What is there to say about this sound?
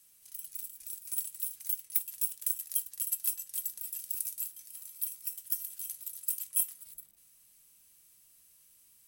Rattling keys sound (from left to right)
The sound of rattling keys recorded in stereo.
Recorded with Zoom H1 built in microphones.
No eq or any other effect applied.
Enjoy!